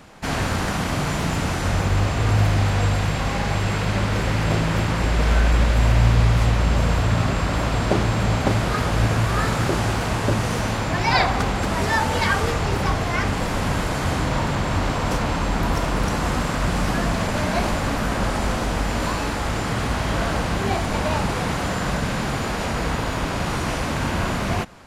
side street Palestine quietish traffic ahaze, nearby construction, and children kids collecting and playing in coal Gaza 2016
traffic, kids, arabic, children, haze, side, Palestine, street, quiet, playing